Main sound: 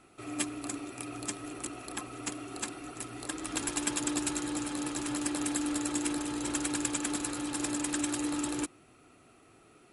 sewing machine